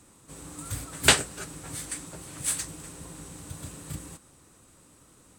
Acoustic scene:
kitchen